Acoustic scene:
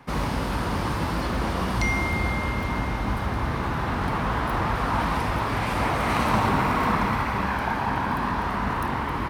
street